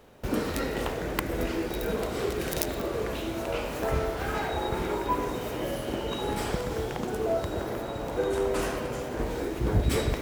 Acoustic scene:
subway station